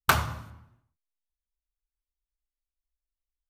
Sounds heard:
thump and thud